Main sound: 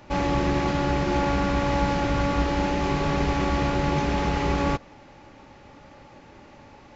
fan